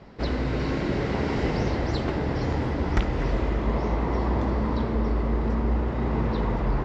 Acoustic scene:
residential area